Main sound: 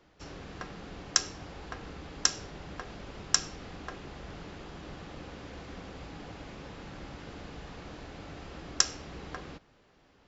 valve